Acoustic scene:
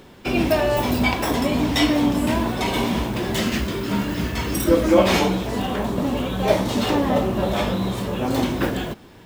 restaurant